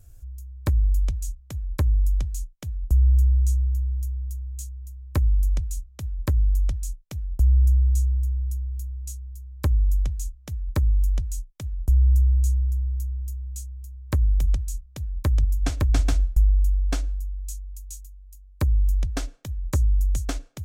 On Road mini beat 1
thump, drum, rap, thumping, hip-hop, piano